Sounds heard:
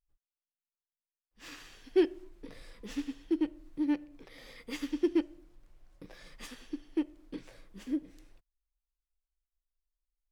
chuckle and chortle, laughter, human voice